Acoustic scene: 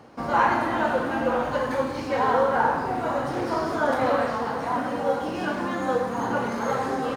crowded indoor